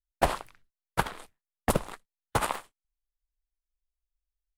Hiking Boot Footsteps on Gravel
Four footsteps on crunchy gravel with hiking boots. Each step is separated by about 250 ms of silence.
Recorded with a H4n Pro 06/06/2020.
Edited with Audacity.
step, field-recording